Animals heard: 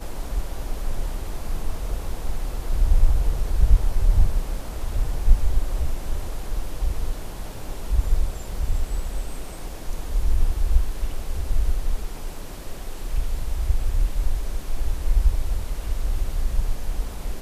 Golden-crowned Kinglet